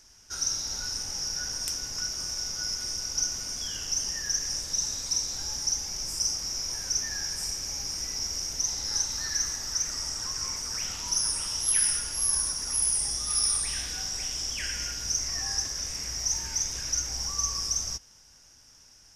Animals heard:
Black-faced Antthrush, Dusky-throated Antshrike, Gray Antbird, Ruddy Pigeon, Screaming Piha, Thrush-like Wren, White-throated Toucan